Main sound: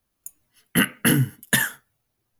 cough